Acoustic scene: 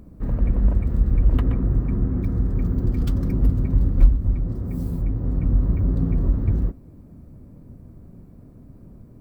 car